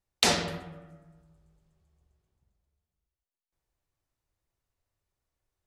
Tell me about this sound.
Stone on Dry Well
This is simply dropping a rock to a well which I thought had water, but turned out was dry.
Recorded with Sound Devices 302 + Primo EM172 Omnidirectional mic.
drop, hit, impact, reverb, rock, stone, well